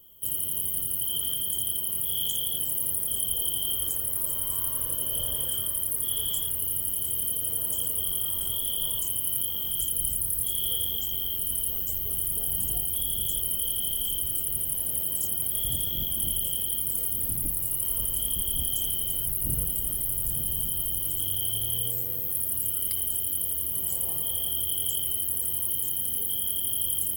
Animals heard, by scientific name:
Oecanthus pellucens